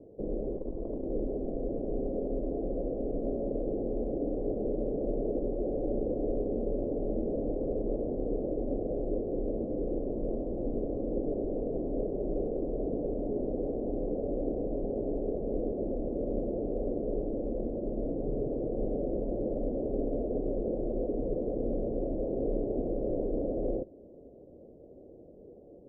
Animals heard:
Common Yellowthroat